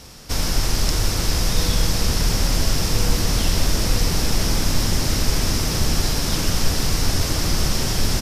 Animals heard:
Blue-headed Vireo, Mourning Dove